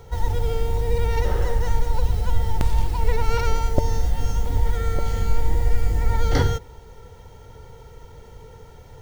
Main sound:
mosquito